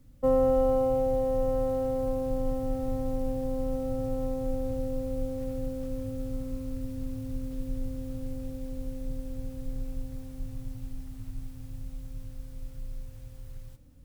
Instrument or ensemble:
grand piano